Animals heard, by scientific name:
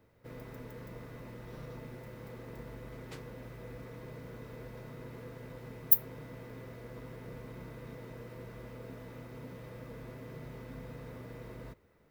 Poecilimon ornatus